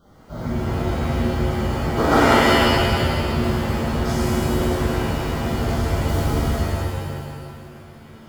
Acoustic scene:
cafe